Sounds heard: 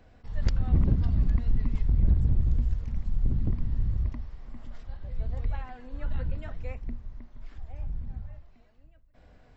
wind